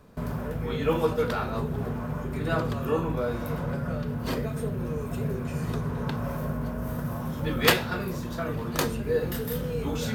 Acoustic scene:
restaurant